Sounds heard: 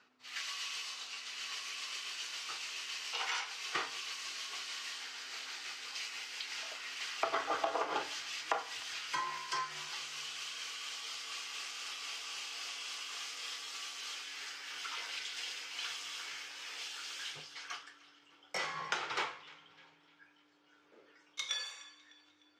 cutlery dishes, running water